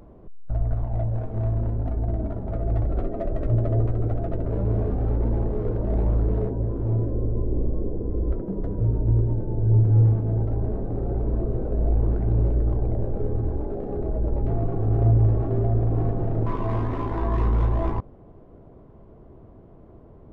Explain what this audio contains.
Emergency landing on an alien planet. It's a stormy ice planet.
2 Synthesizers used:
V-Station, Firebird (a good freeware synth)